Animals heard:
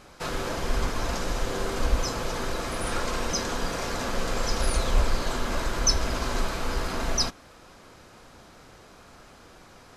unidentified bird